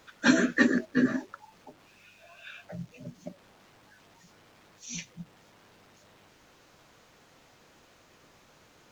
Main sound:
cough